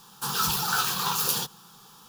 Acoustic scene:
restroom